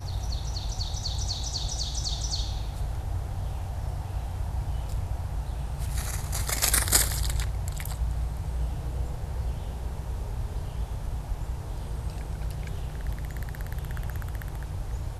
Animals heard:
Ovenbird